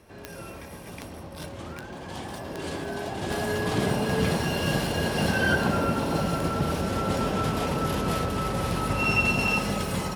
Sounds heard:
train, rail transport, vehicle